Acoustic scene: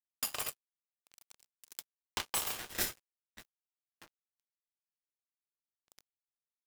kitchen